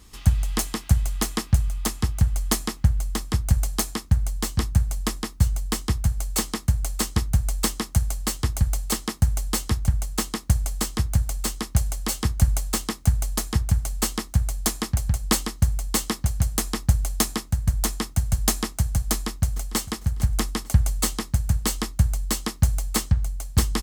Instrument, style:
drum kit, afrobeat